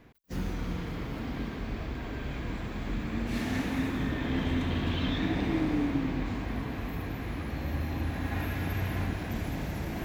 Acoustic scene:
street